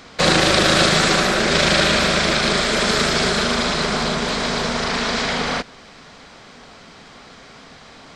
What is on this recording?
Police helicopter and a dozen cop cars, including a K-9 unit searching the hood, recorded with DS-40 and edited in Wavosaur. From a closer perspective after chopper patrol pattern moves south.